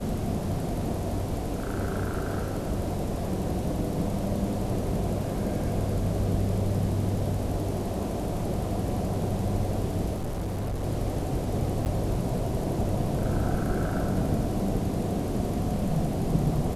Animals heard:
Downy Woodpecker